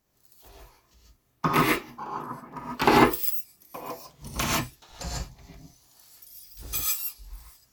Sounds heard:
door open close, keychain